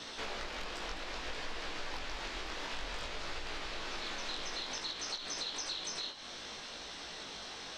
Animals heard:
Ovenbird